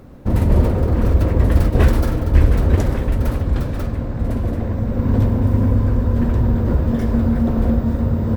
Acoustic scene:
bus